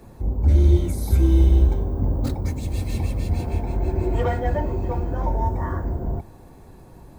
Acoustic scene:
car